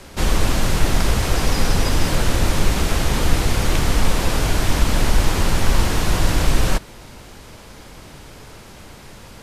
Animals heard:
Yellow-rumped Warbler